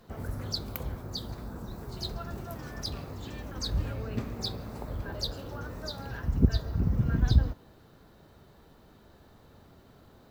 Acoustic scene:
park